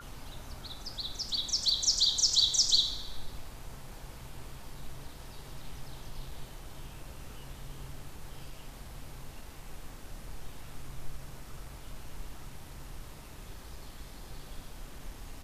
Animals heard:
Common Yellowthroat, Ovenbird